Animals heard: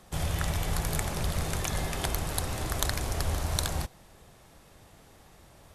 Blue Jay